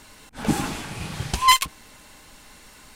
Squeaky cupboard door
Cupboard drawer closing with a squeak. Recorded onto HI-MD with an AT822 mic.
drawer-closing, furniture, grate, squeak, household